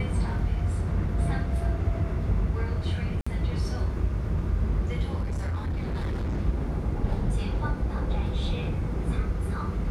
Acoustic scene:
subway